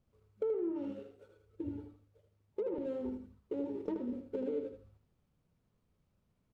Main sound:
sigh